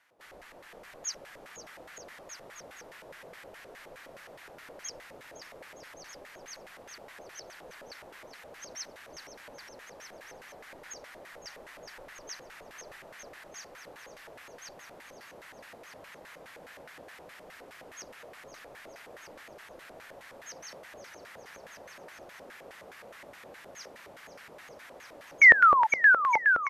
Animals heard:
American Pipit